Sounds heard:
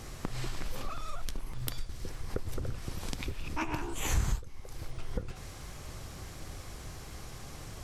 hiss